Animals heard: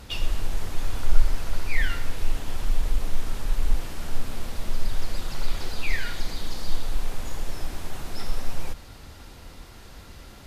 Hairy Woodpecker, Ovenbird, Veery